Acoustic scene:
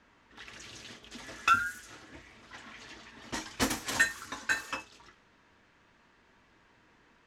kitchen